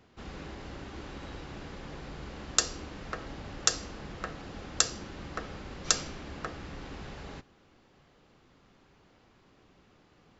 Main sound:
valve